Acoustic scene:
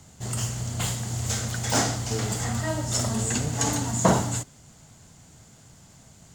restaurant